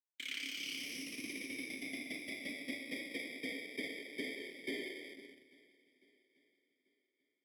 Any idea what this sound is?
Classic time slow down sound effect created in FL Studio using a hi-hat sound effect and a reverb filter.